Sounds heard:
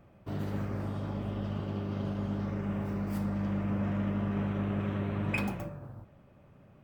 microwave